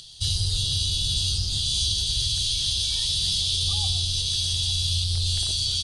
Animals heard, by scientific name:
Psaltoda plaga